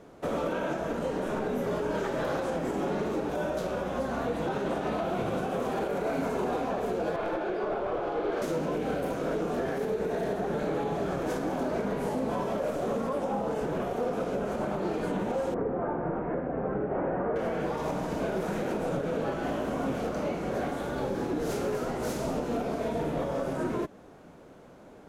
Busy airport lobby, language neutral, Canada.
localization-ambience, airport